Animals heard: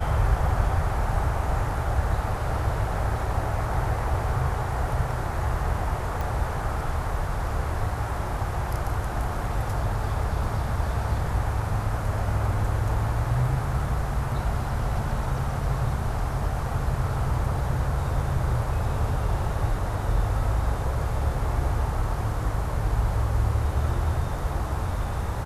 Blue Jay